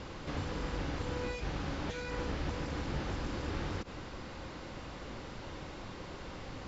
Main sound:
slide rail